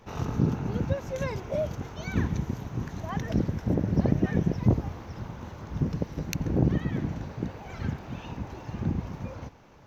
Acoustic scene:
street